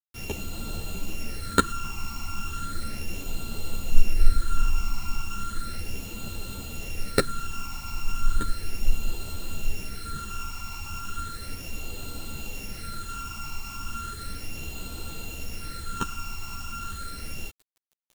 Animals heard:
Eurasian Skylark